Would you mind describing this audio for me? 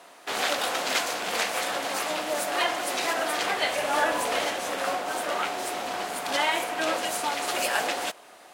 The pedestrian street in town with shops on both sides in a winterevening.
people, walking, talking, pedestrian, street